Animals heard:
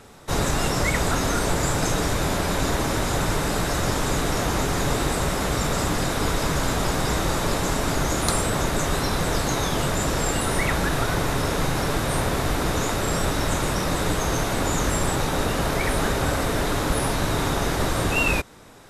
Black-capped Tanager, Golden-faced Tyrannulet, Steely-vented Hummingbird, Whiskered Wren